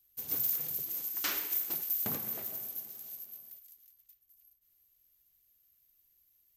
Marley Shake Chains 1
Marley shakes his chains!
Recorded for the Stormy Weather Players' production of Dickens' "A Christmas Carol".